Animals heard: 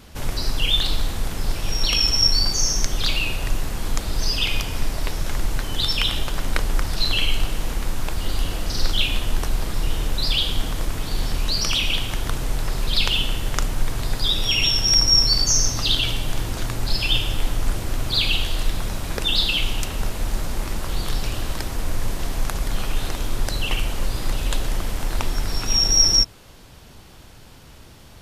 Black-throated Green Warbler, Red-eyed Vireo